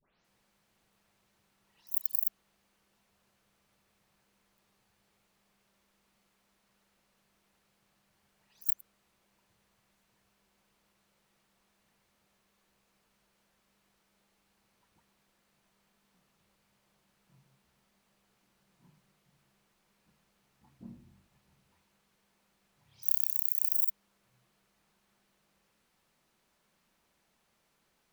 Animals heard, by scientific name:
Metrioptera prenjica